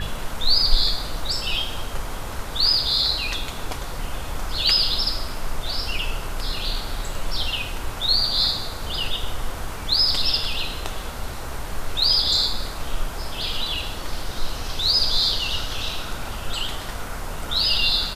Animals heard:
American Crow, Eastern Phoebe, Ovenbird, Red-eyed Vireo